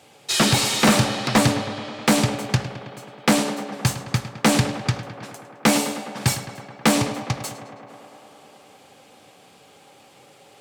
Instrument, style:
drum kit, funk